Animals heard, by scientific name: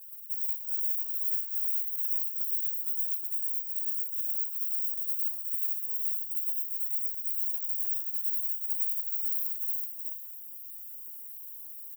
Platycleis intermedia